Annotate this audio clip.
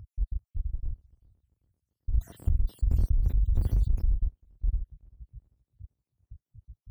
recording of highway vibrations through the earth. Microphone was
placed on a resonating panel under a highway overpass, the element was
covered with heavy damping material. Processed with lowpass filters via
cambridge eq. Recorded with a Rode Nt-4 microphone, Sound Devices MixPre preamp into a Sony Hi-Md recorder.